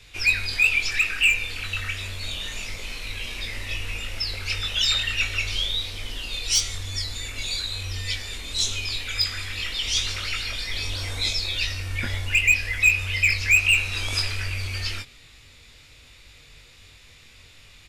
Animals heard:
Apapane, Hawaii Amakihi, Iiwi, Omao, Red-billed Leiothrix